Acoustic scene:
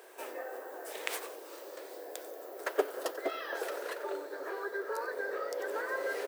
car